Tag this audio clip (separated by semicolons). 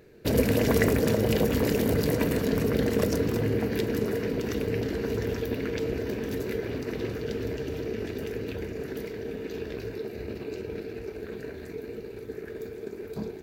boiler; kettle; hot; boil; boiling; water; tea